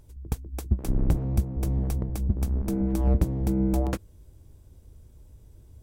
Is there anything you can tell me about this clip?
It is a one measure 4/4 drumloop at 114 bpm, created with the Waldorf Attack VSTi within Cubase SX.
The loop has a low tempo more experimental electro feel with some
expressive bass sounds, most of them having a pitch of C. The drumloop
for loops 10 till 19 is always the same. The variation is in the bass.
Loops 18 and 19 contain the drums only, where 09 is the most stripped
version of the two. Mastering (EQ, Stereo Enhancer, Multi-Band expand/compress/limit, dither, fades at start and/or end) done within Wavelab.